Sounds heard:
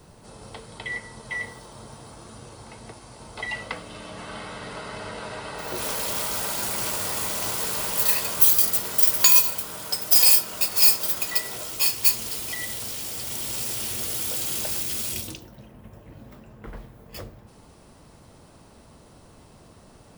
cutlery dishes, footsteps, microwave, running water